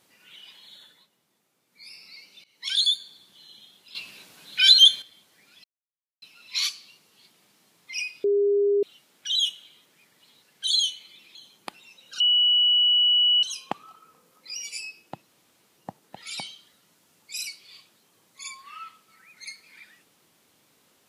A sound of bird tweets and chirps.